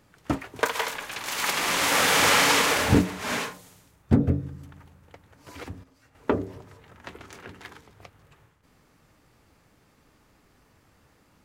Wheelbarrow Tipped
A stereo field-recording of a partially filled wheelbarrow being tipped. Rode NT4 > FEL battery pre amp > Zoom H2 line in.
wheelbarrow, stereo, xy, field-recording, wheel-barrow